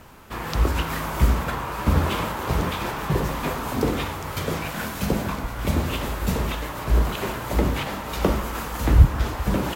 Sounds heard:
footsteps